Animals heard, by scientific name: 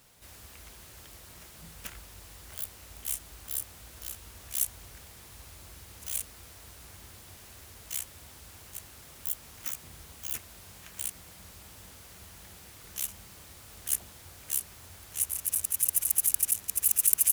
Chorthippus apricarius